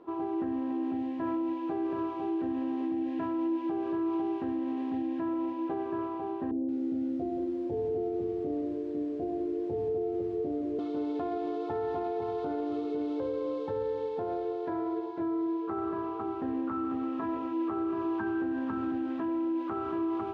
Wonderful - Calm Beautiful Piano Loop
This is a favorite of mine. A calm atmospheric piano loop that you can just chill out listening to. Use it in vlogs, or any other type of videos. Can be used in games too of course, only your imagination sets the limits. Enjoy!
atmospheric, warm, soft, ambient, calm, melodic, video, chill, loop, spacey, piano, beautiful, chillout, vlog